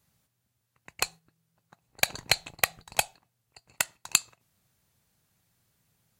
Worklight Switch
Operating the switch on an aluminum work light. Recorded with an SM57. Some gate added (hopefully not too much) to eliminate room noise.